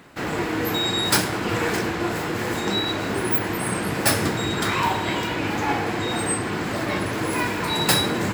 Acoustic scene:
subway station